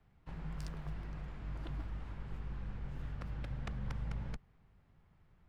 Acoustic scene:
residential area